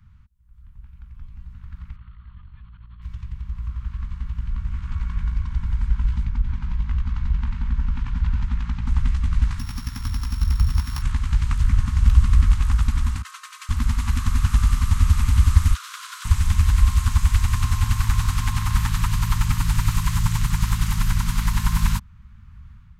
Three recordings of a UH-1 Helicopter landing, loading passengers and then taking-off. Each of the recordings is slightly unique based on where it landed and wind conditions.
ambient, helicopter, huey, landing, take-off